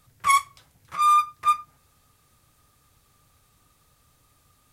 the sounds on this pack are different versions of the braking of my old bike. rubber over steel.
bike, rubber, brakes, field-recording